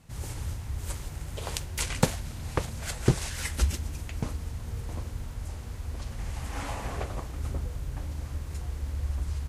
Not sure, baby heartbeat, quiet cat, missed event.